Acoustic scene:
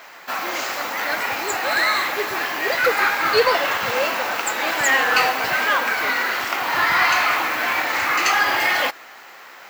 park